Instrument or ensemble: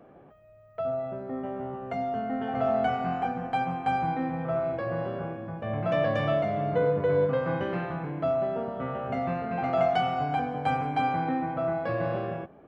solo piano